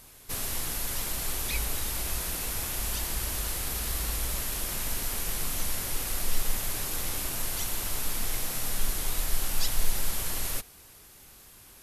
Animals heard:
Hawaii Amakihi, House Finch